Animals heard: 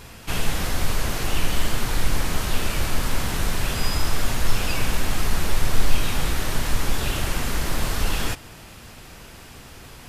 Hermit Thrush, Red-eyed Vireo